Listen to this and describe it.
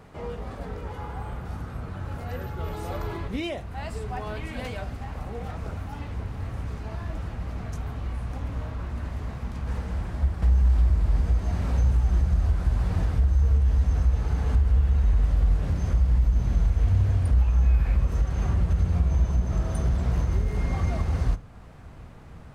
Zone B 150325 MARCY
mix street marcy station II
mix, nec, marcy, street